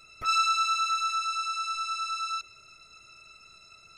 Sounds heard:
accordion, musical instrument, music